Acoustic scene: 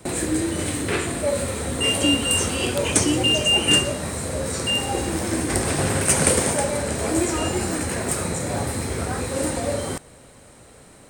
subway station